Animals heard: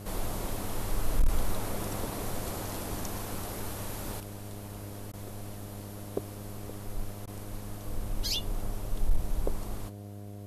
Hawaii Amakihi